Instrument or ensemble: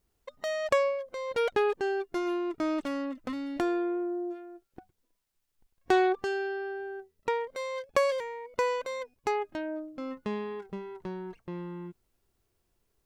acoustic guitar